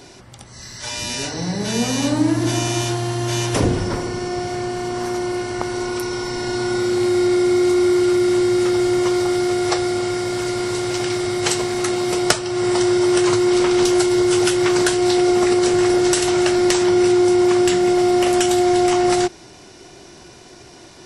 Trash Compactor
A monstrous machine
makes haste
with discarded waste.
garbage, crush, industrial